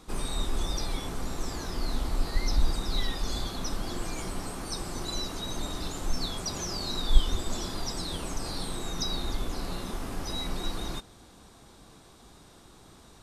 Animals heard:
Rufous-collared Sparrow